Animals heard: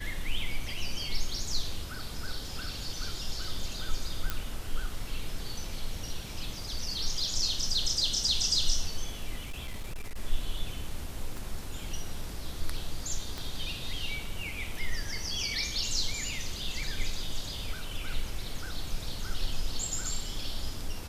American Crow, Chestnut-sided Warbler, Ovenbird, Red-eyed Vireo, Rose-breasted Grosbeak, Veery